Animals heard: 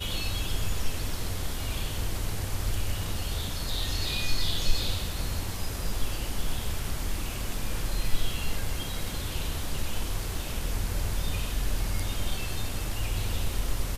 Hermit Thrush, Ovenbird, Red-eyed Vireo